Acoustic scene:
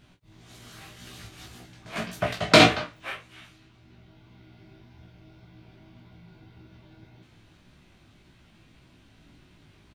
restroom